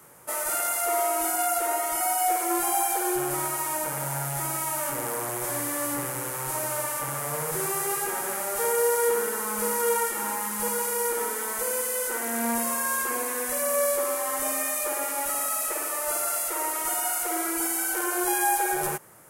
VCS3 Sound 7
Sounds made with the legendary VCS3 synthesizer in the Lindblad Studio at Gothenborg Academy of Music and Drama, 2011.11.06.
The sound has a 1960s science fiction character.